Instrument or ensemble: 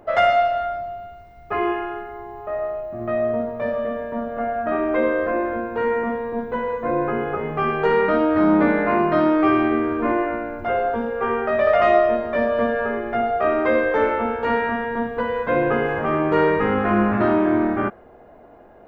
solo piano